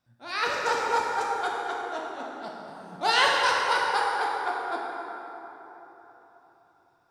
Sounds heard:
laughter, human voice